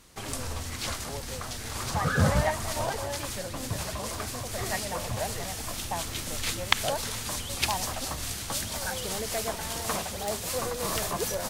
wood cart pushed through tall grass by group of people speaking spanish rattle squeak a little